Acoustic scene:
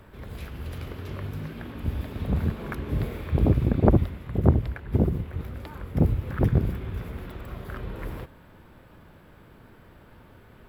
residential area